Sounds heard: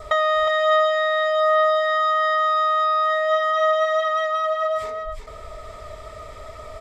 wind instrument and woodwind instrument, musical instrument, music